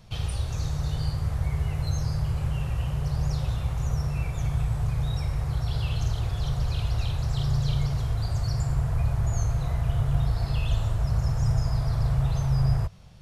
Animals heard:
Gray Catbird, Ovenbird, Yellow Warbler